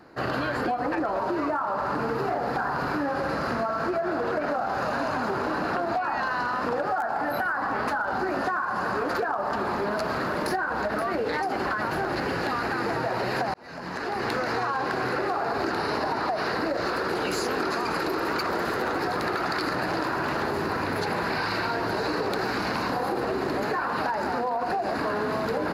Walking through Chinatown. Mono.I know it looks like it's a mess of clips, but it isn't.
city, chinatown, field-recording